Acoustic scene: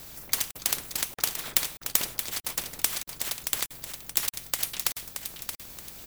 kitchen